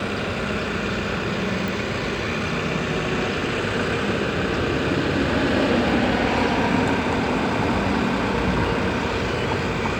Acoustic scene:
street